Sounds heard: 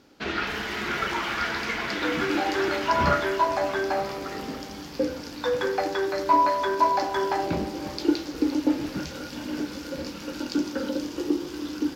phone ringing, running water, toilet flushing